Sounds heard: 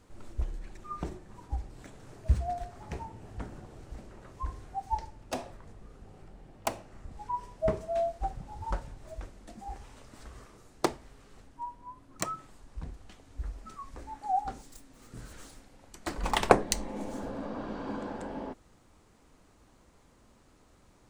footsteps, light switch, window open close